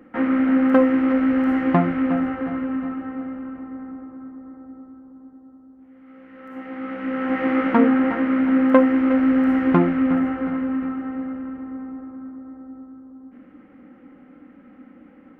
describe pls
atmospheric sample that i made with Ableton